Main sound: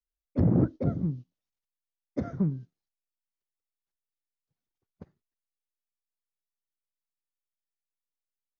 cough